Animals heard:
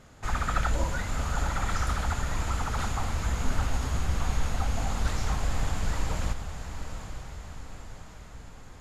Hoffmann's Woodpecker